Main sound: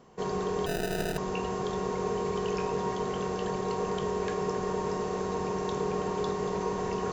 pump